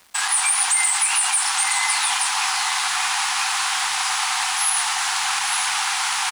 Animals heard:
Chestnut-capped Brushfinch, Yellow-backed Oriole